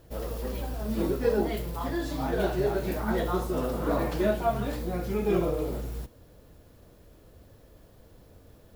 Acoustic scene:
crowded indoor